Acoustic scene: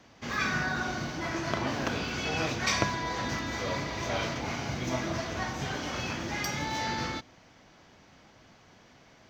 crowded indoor